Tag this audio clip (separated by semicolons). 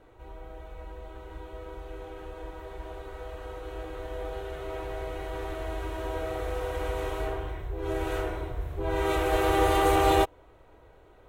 noise; ambience; ambient; field-recording